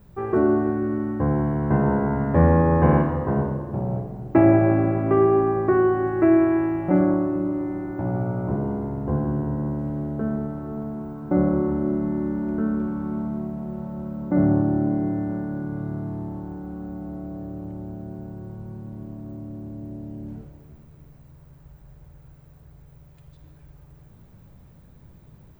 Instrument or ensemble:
solo piano